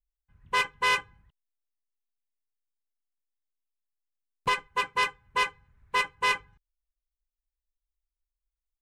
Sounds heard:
vehicle horn and car horn and honking, car, motor vehicle (road), vehicle, alarm